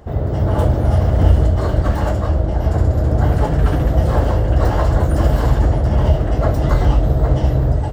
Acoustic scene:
bus